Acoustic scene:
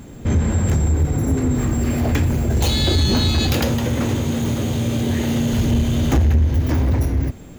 bus